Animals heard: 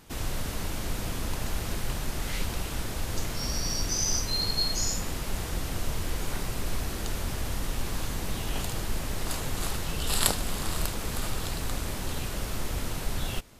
Black-throated Green Warbler, Red-eyed Vireo